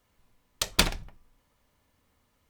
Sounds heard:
slam, door, domestic sounds and home sounds